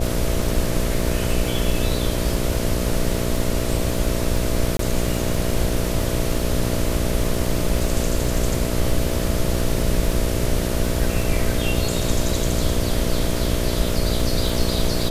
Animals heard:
Ovenbird, Swainson's Thrush, Unknown